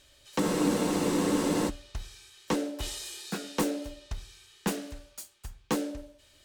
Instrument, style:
drum kit, rock